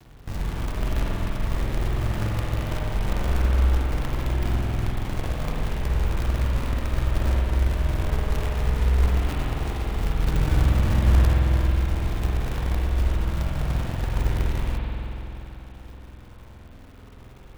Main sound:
mosquito